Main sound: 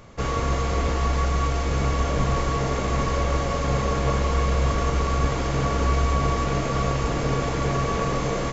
fan